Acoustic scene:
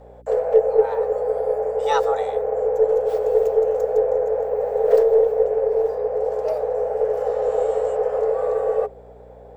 car